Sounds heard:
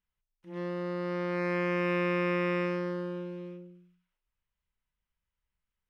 wind instrument and woodwind instrument, musical instrument, music